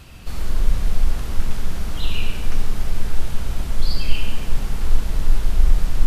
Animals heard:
Eastern Wood pewee, Red-eyed Vireo